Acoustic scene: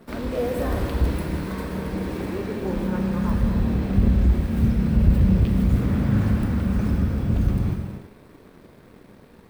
residential area